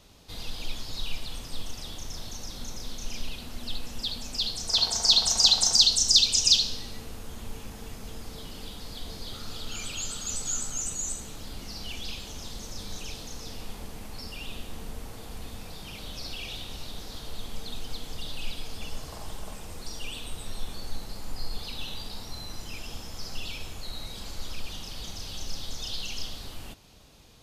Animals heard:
American Crow, Black-and-white Warbler, Blackpoll Warbler, Hairy Woodpecker, Ovenbird, Red-eyed Vireo, Tennessee Warbler, Winter Wren